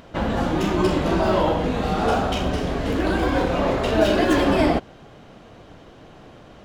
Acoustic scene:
restaurant